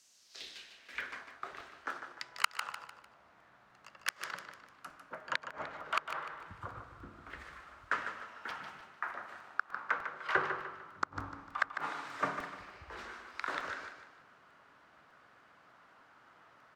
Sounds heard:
door open close, footsteps, light switch